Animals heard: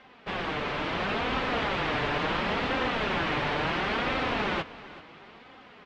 Common Raven